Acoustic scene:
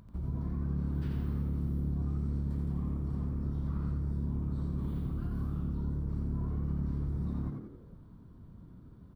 elevator